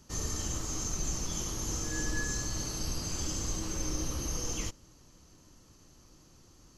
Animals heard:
Black-faced Antthrush, Cinereous Tinamou, Gray-fronted Dove, White-winged Becard, unidentified bird